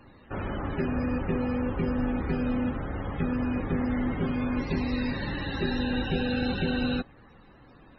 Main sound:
slide rail